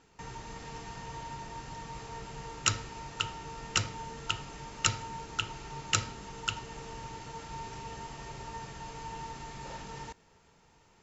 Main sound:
valve